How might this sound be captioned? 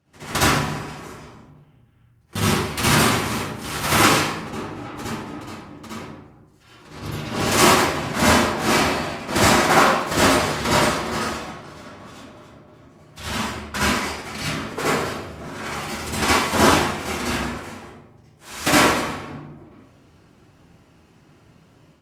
Metal,Rattle,Ambient
A great layer! With a bit of processing this file can satisfy any number of rattle-layer needs.
I also always love to hear about how it was used!